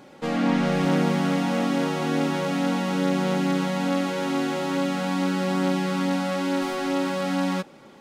Dystopian Oberheim chords
Dystopian city scape vibe played on Oberheim OB8 analogue synthesizer.